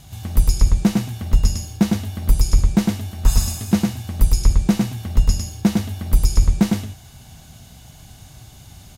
TIG New Wave 125 Tijo Loop
From a song in an upcoming release for Noise Collector's net label. I put them together in FL. Hope these are helpful, especialy the drum solo and breaks!
new-wave, acoustic, break, realistic, 125bpm, drums, beat, drumloop, loop, track